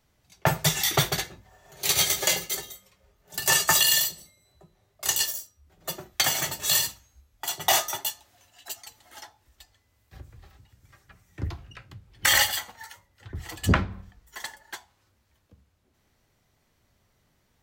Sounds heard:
cutlery dishes, wardrobe drawer open close